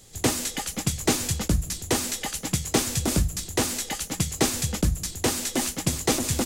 Hardbass
Hardstyle
Loops
140 BPM
Loops, Hardstyle, Hardbass